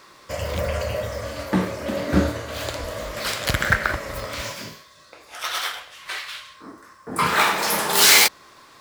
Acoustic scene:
restroom